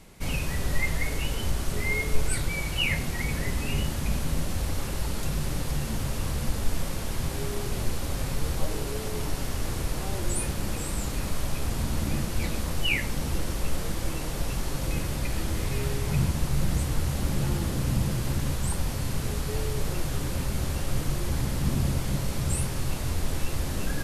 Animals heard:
Yellow-backed Oriole